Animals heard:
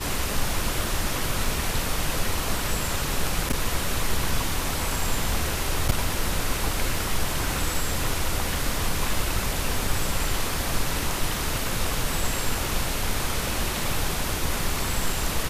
Cedar Waxwing